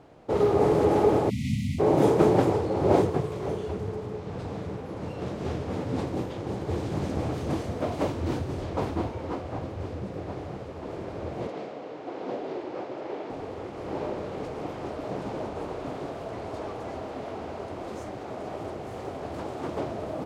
Atmo Paris Subway
A walk into a Paris metro-ride in Mid Side Stereo.
subway, platform, tube, arrival, announcement, railway, train, France, underground, metro, Paris, rail, departing, departure, doors-closing, station, field-recording